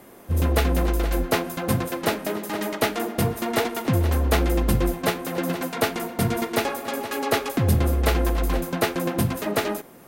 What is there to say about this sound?
Groove-synth-loop-130-bpm
rave, techno